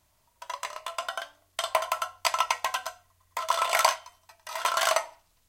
short sample of playing guirro
ethno, short, guirro